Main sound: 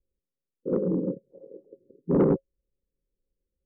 sigh